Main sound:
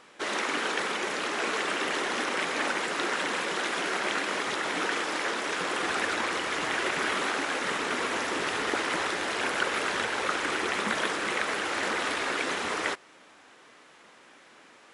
stream or river